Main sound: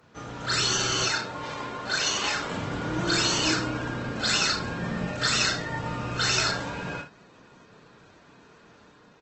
slide rail